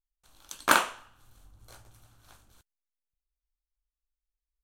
Wrapping, packaging and protecting are arts integral to the smooth flow of goods in an era of globalized consumption n production. Bubble wrap is not bubble wrap; its a protective layer, a thin filament to ensure satisfaction in consumption and the smooth continuation of the social.
Popping Bubbly is the sound of bursting the immunological layer. It was recorded with a Tascam DR100mkii. It's bubble wrap.